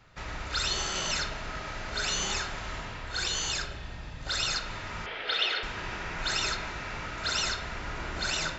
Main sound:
slide rail